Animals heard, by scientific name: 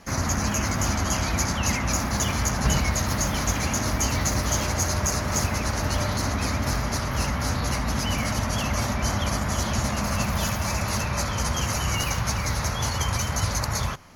Magicicada septendecula